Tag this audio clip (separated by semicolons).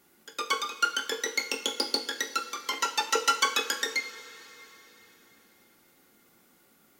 percussion; noise; fiddle; violin; strings; bowed